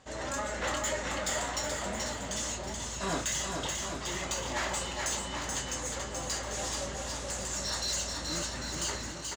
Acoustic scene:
restaurant